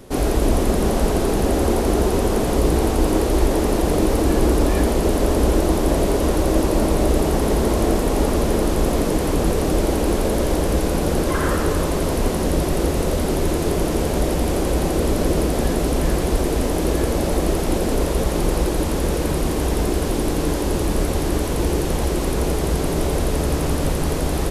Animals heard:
Red-bellied Woodpecker, White-breasted Nuthatch